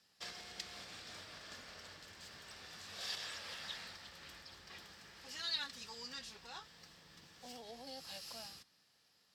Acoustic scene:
car